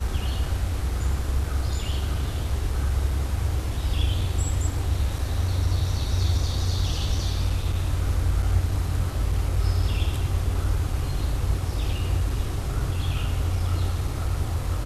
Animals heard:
American Crow, Black-capped Chickadee, Ovenbird, Red-eyed Vireo